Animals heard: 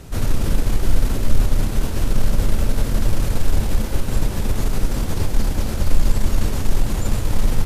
Nashville Warbler